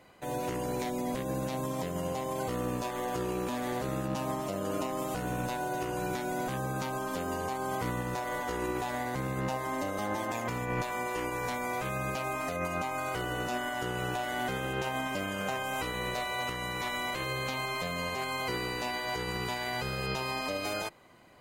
fete foraine 2
Second version of my broken merry go round loop. It's a long (20 sec) out-of-tune (yes) loop (it's already cutted) made with only synths (ymVST, skyscraper, etc.). I've composed it as a small part for a little techno live concert, it can be used for something else !
180bpm, 64bit, broken, loop, out-of-tune, stupid, synth